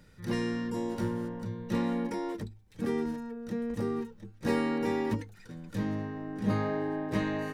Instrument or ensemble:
acoustic guitar